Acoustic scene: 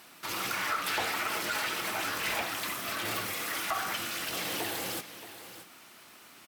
kitchen